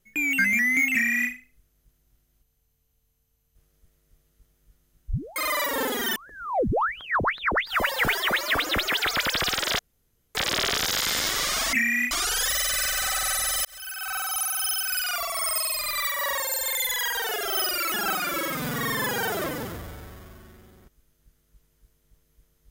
parantaja1 - health recovery instrument 1
some kind of machine I did in one project and called it health-recovery machine. Done with clavia nordlead2
future, sci-fi, machine, imaginary, synthetic, scifi, electric, strange, health-recovery, sounddesign